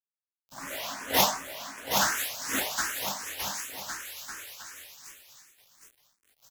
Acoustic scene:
restroom